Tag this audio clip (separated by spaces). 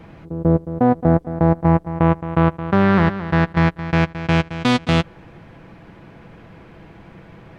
loop techno 125bpm synth Lead